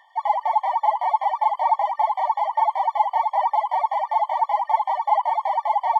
eventsounds3 - PAC!1
This Sound i made half a year ago in Psycle (freeware)
bootup, click, clicks, desktop, effect, event, game, intro, intros, sfx, sound, startup